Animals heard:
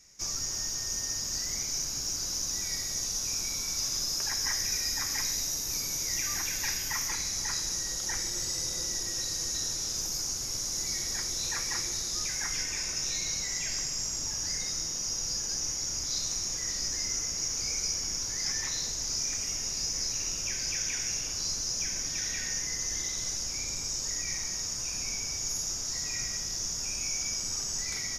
Black-faced Antthrush, Buff-breasted Wren, Hauxwell's Thrush, Russet-backed Oropendola, Scale-breasted Woodpecker, Thrush-like Wren, unidentified bird